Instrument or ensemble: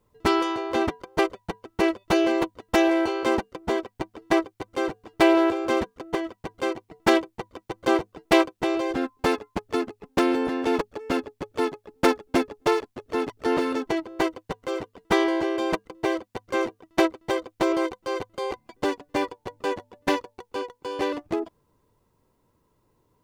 acoustic guitar